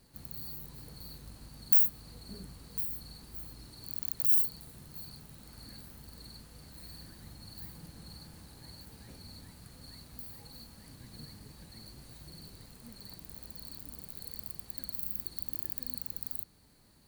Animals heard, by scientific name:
Isophya speciosa